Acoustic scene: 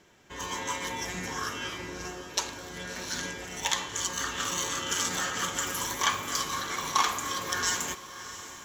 restroom